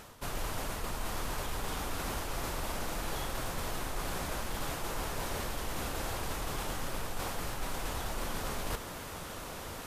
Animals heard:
Red-eyed Vireo